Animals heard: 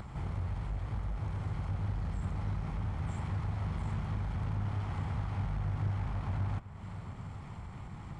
Song Sparrow